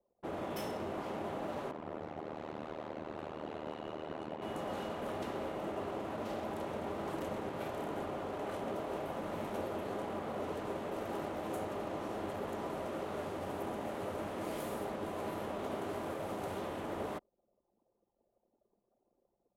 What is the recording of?
170715 StLFerry Galley 0530 F
Early morning in the galley of a Baltic Sea car ferry bound from Rostock/Germany to Trelleborg/Sweden. It is 5.30, the ship is approaching it's destination harbor. Few people are around, making small, early morning noises virtually drowned out by the hum of the diesels.
Recorded with a Zoom H2N. These are the FRONT channels of a 4ch surround recording. Mics set to 90° dispersion.
people, field-recording, galley, cruise, ferry, ship, drone, Baltic, large, surround, interior, maritime, ocean